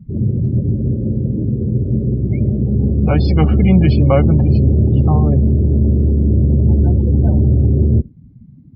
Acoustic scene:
car